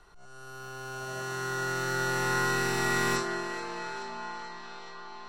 Scrapie tension string from a Virus
effect, film, movie, string, tension